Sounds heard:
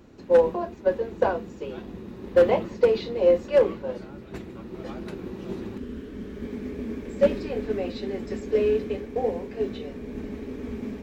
train, rail transport, vehicle